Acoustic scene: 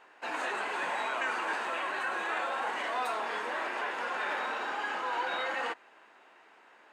subway station